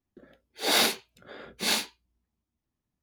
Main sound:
sniff